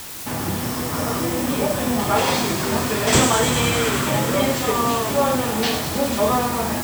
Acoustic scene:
cafe